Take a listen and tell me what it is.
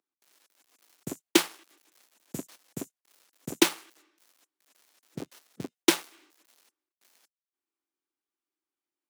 Taken from a our On road Bruce project, made to go along with a slap base line. Mixed nicely